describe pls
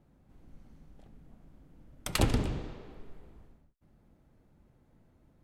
STE-027 Open door from inside
Open the door of a classroom leaving it.
campus-upf, classroom, UPF-CS12, open